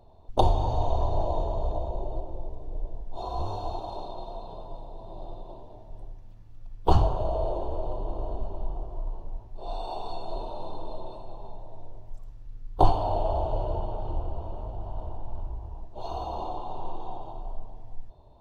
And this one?
Darth Vader Breathing
Just did a breathing exercise in the mic :D